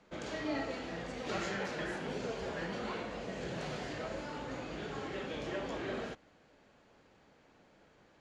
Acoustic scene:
crowded indoor